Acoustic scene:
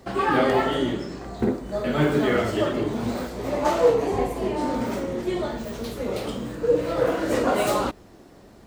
cafe